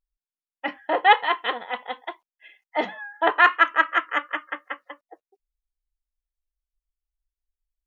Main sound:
laughter